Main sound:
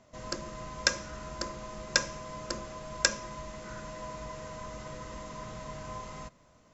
valve